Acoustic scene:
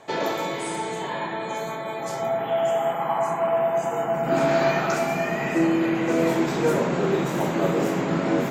subway station